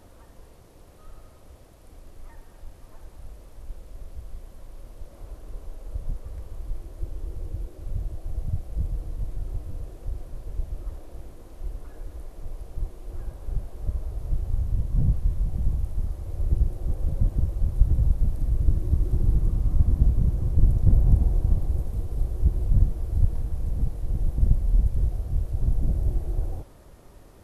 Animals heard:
Canada Goose